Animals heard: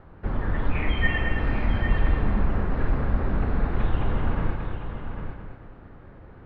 Chestnut-sided Warbler, Mourning Warbler, Red-eyed Vireo, Wood Thrush